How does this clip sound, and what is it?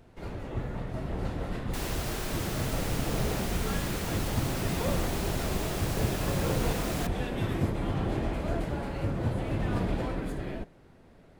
NYC Subway train, in transit, loud walla, noise, slowing down, honk
NYC_Subway train, in transit, loud walla, noise, slowing down, honk